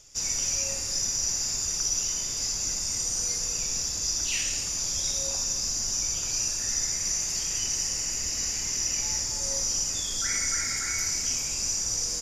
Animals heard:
Black-faced Cotinga, Buff-throated Saltator, Plumbeous Antbird, Solitary Black Cacique, unidentified bird